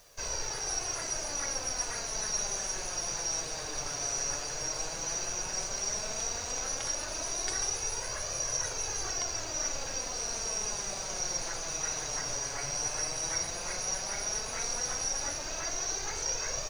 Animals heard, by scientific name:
Leptodactylus notoaktites